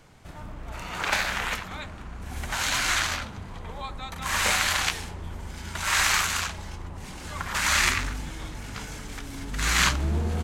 XY City Night sidewalk building russian speech
Recorded: 2017.03.23
Device: ZOOM H6 (XY mic)
A plodders works with shovels and talking in the night Moscow (Strogino district).
building, construction, plodders, shovel, voices